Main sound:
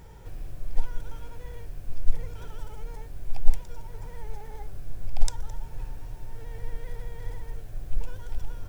mosquito